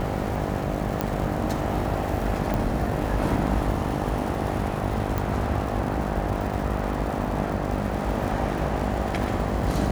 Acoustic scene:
street